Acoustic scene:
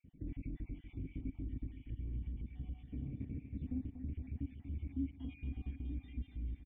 bus